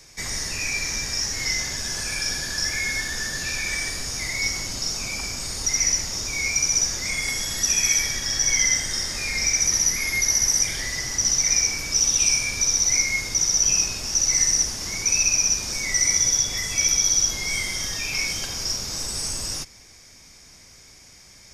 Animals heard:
Amazonian Grosbeak, Cinereous Tinamou, Cinnamon-throated Woodcreeper, Grayish Mourner, White-necked Thrush, unidentified bird